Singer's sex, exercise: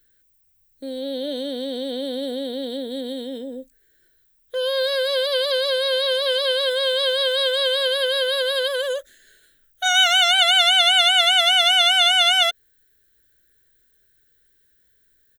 female, long tones